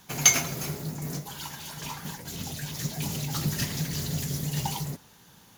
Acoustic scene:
kitchen